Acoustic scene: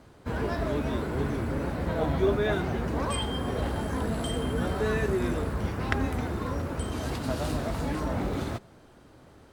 residential area